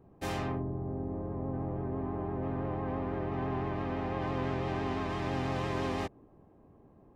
Self created patch on my Korg Poly 800 MKI (inversed keys, as if that would matter ;))